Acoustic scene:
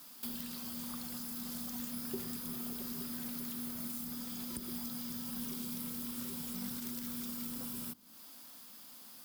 restroom